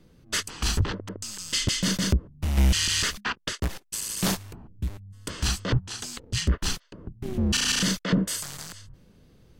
One in a series of 4-bar 100 BPM glitchy drum loops. Created with some old drum machine sounds and some Audio Damage effects.
100-bpm, 4-bar, bass, beat, digital, drum, glitch, loop, snare, sound-design